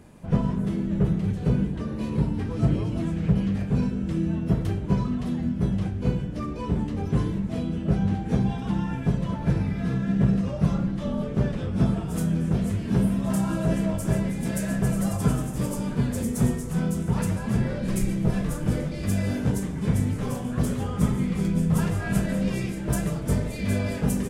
indian band playing at Montparnasse metro station
Sample recorded with ZOOM H4 at night on Montparnasse metro station in Paris.